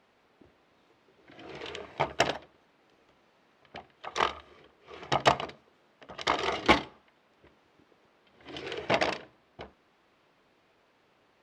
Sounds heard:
drawer open or close, domestic sounds and home sounds